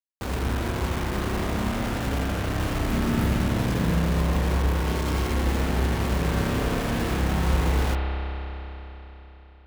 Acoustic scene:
subway station